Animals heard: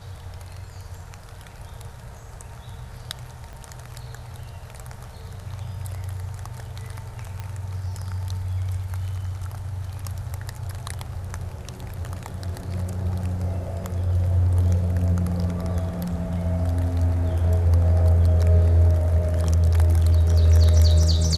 Gray Catbird, Ovenbird